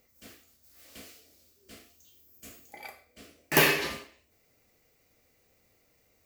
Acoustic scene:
restroom